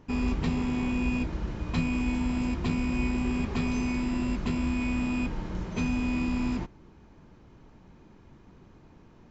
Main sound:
slide rail